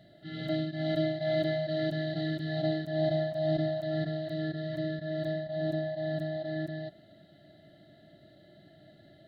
SYnth NoisesAD
A small collection of SYnthetic sounds of varying frequencies. Created with amSynth and several Ladspa, LV2 filters.
Hope you enjoy the sounds. I've tried to reduce the file sizes due to the low bandwidth of the server. I hope the quality doesn't diminish too much. Didn't seem too!
Anyhoo... Enjoy!
Noise, Rhythmic, Synthetic, fictional, weird, machines